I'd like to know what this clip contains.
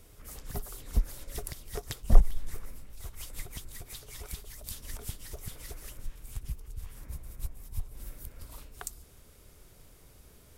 Gravado para a disciplina de Captação e Edição de Áudio do curso Rádio, TV e Internet, Universidade Anhembi Morumbi. São Paulo-SP. Brasil. Utilizado mirofone condensador. Abrindo pote de plástico, mexendo no silicone, esfregando as mãos umas nas outras, estralando o silicone.